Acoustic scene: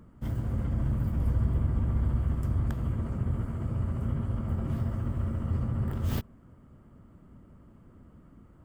bus